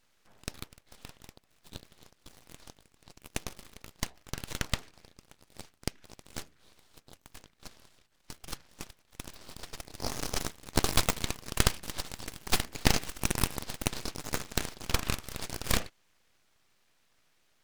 Glass crushed 1
glass pieces broken smashed
glass, smashed, broken, pieces